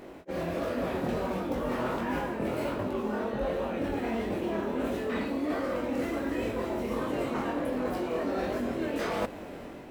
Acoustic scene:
crowded indoor